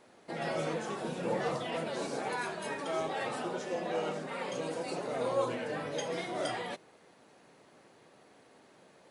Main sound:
speech